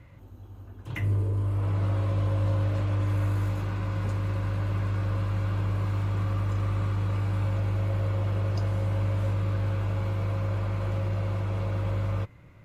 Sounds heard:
microwave